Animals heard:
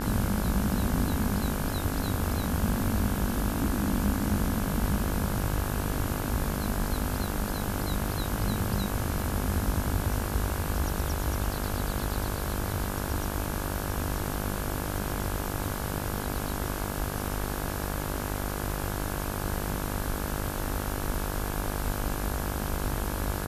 American Pipit